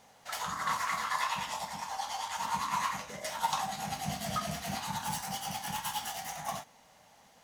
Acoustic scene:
restroom